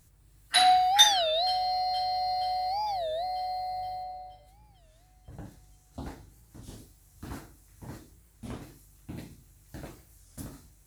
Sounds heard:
bell ringing, footsteps